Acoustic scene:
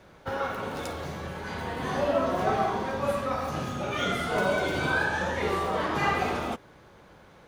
crowded indoor